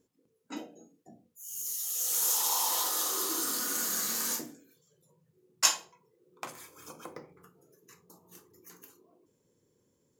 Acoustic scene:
restroom